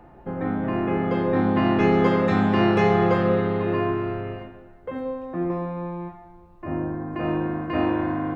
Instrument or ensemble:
solo piano